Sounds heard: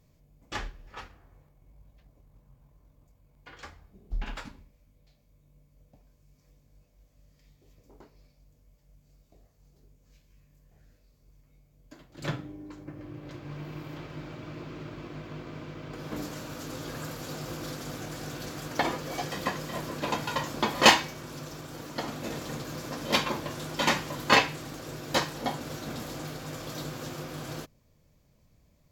cutlery dishes, door open close, microwave, running water